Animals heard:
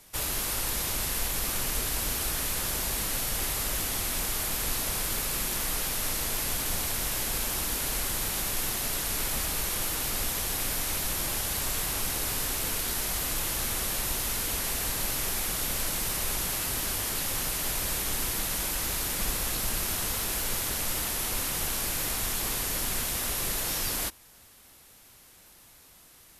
Hawaii Amakihi